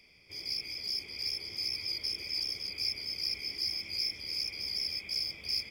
sherman 29aug2009tr16
ambient, crickets, california, sherman-island